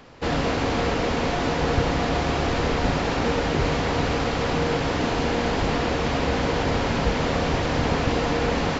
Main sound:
fan